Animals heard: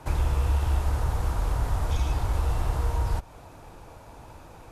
Common Grackle